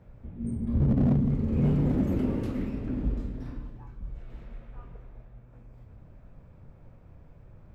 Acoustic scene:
elevator